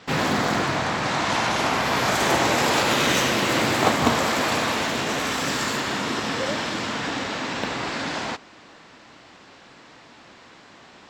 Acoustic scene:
street